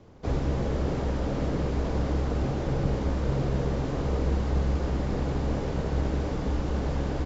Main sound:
fan